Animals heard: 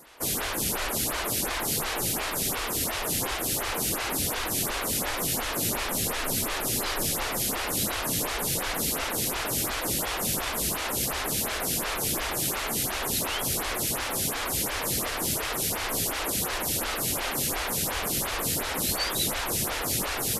Hawaii Amakihi